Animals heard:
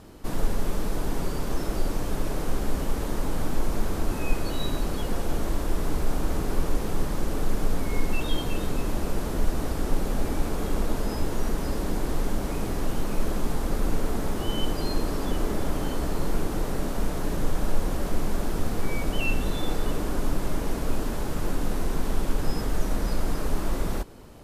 Hermit Thrush